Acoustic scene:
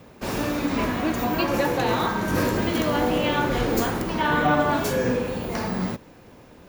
cafe